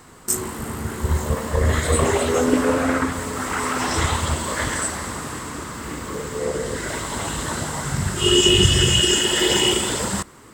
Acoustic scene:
street